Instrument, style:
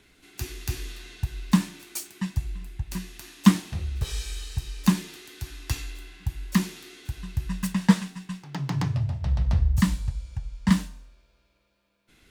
drum kit, blues